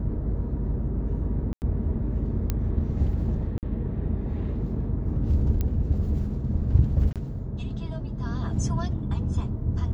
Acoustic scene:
car